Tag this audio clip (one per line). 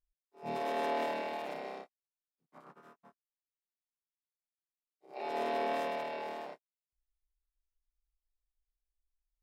I
if
Let
Now
talk
tomorrow